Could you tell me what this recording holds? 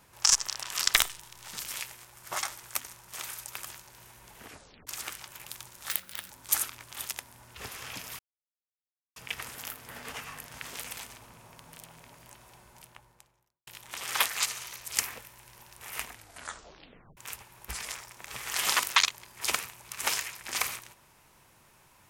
I recorded this sound back in 2007. This was made by smashing a few bananas onto a desk.